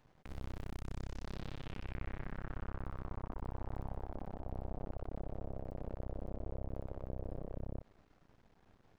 Mopho Dave Smith Instruments Basic Wave Sample - MOPHO C1